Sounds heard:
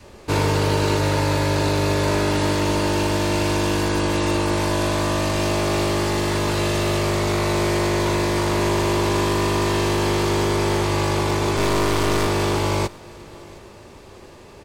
coffee machine